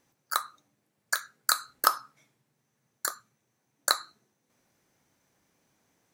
mouth sound
clap, pop, transition, mouth